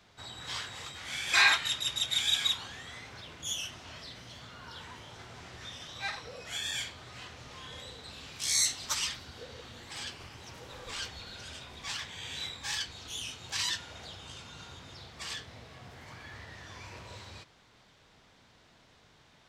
saz birds3
Various birds calling, including Hyacinth Macaw, Sun Conure, Green Wood-hoopoe, Speckled Pigeon and various lorikeets and grackles.